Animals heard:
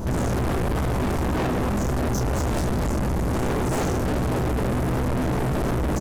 Clay-colored Thrush, Rufous-capped Warbler